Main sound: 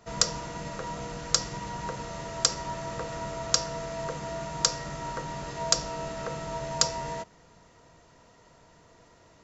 valve